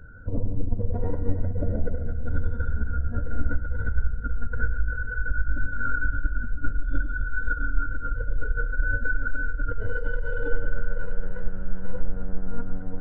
Electrical sting that descends